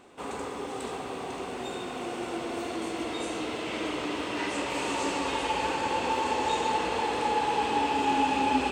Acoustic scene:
subway station